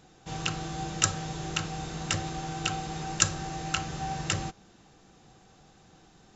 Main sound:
valve